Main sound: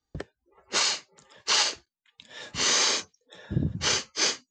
sniff